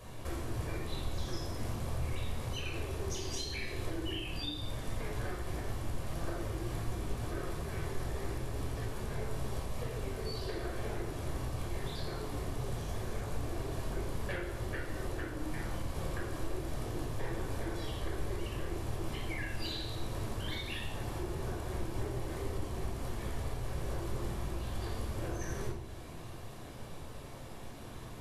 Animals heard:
Gray Catbird